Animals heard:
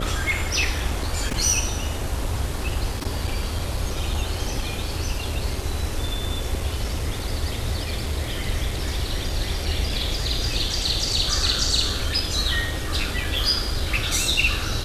Black-capped Chickadee, Common Yellowthroat, Gray Catbird, Ovenbird